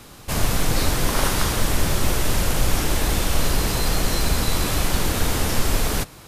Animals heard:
Yellow-rumped Warbler